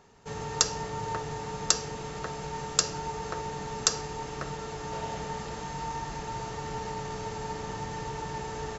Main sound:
valve